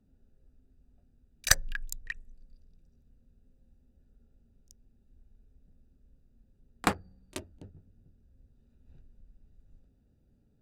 ring drop water 2
wedding ring drop at water. recorded Audiotechnica 4040 / ROLAND OCTA CAPTURE